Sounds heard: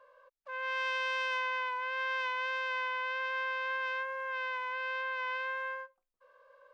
trumpet, brass instrument, musical instrument, music